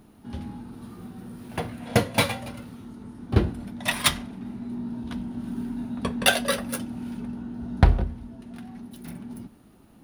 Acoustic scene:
kitchen